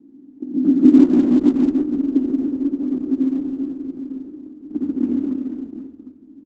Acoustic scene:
restroom